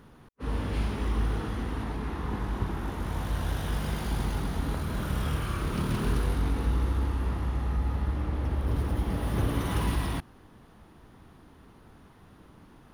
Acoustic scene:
street